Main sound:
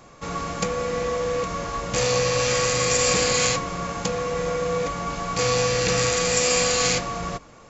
slide rail